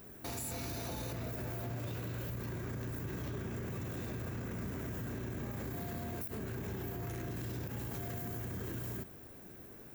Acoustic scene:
subway